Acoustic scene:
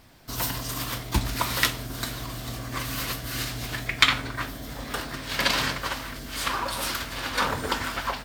kitchen